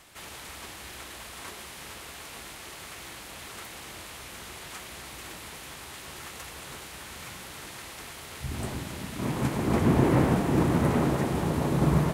distant thunder & light rain 2
Summer afternoon with light rain and distant rumbling thunder. Some birds chirping.
Germany near Frankfurt @ the open window of my room - with view to a garden area with many trees.
The rain can be heard on the close-by metal rain gutter.
some low background noise of cars.
Recorded with an Zoom H4n mics on 90°